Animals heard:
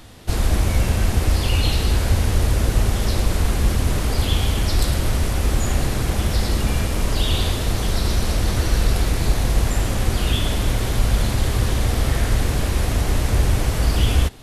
American Goldfinch, Red-eyed Vireo, unidentified bird